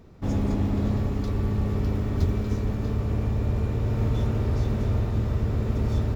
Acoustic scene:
bus